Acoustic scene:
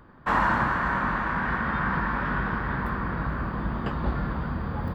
street